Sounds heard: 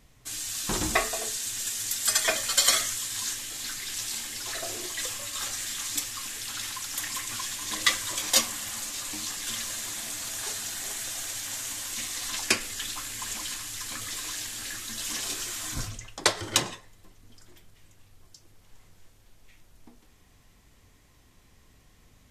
cutlery dishes, running water